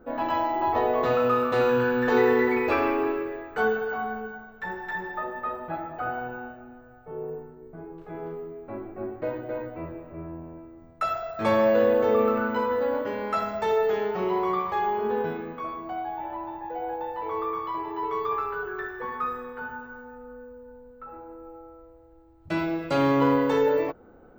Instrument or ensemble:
solo piano